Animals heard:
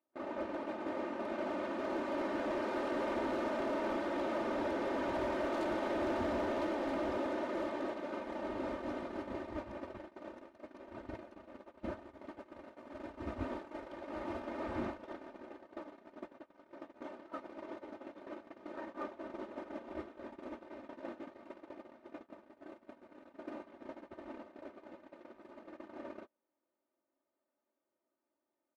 Canada Goose